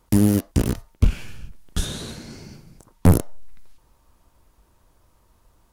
An SM-57 used to record the sound of a fart.
Wind, Poop, Pass-Wind, Fart, Trump, Poo, Pooping, Ill, Pooing, Toilet, Farting, Gas